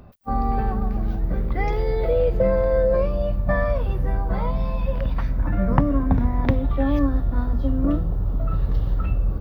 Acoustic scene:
car